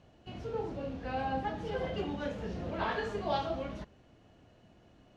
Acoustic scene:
cafe